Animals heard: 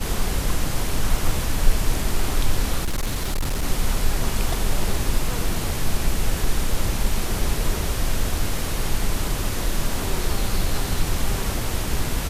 Yellow-rumped Warbler